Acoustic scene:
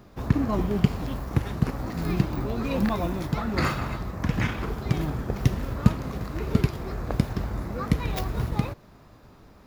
park